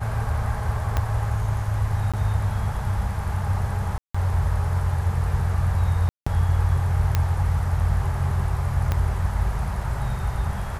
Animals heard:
Black-capped Chickadee